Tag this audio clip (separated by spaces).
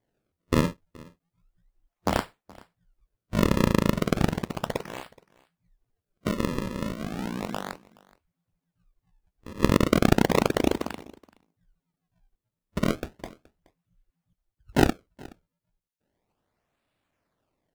fart gas farts flatulate poot farting flatulation